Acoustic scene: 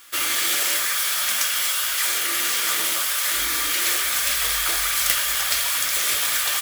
restroom